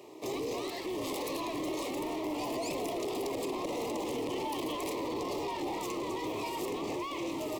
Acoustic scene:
park